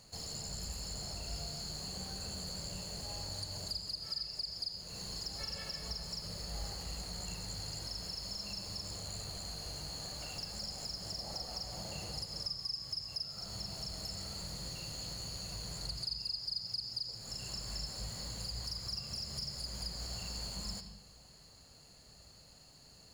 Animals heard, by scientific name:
Loxoblemmus arietulus